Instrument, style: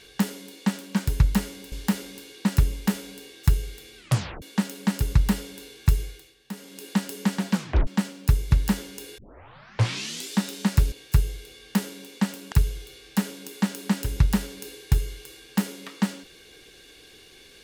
drum kit, rock